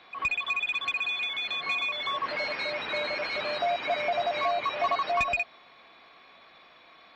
Unidentified signal. maybe several automatic morse stations (any radio operator in the room?)
electronic, radio, morse, shortwave, dxing